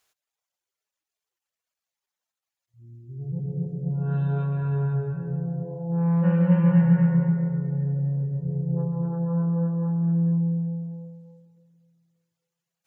A little recording I made, as the reeds of my first bass duduk begin to open for me a bit.
armenian, duduk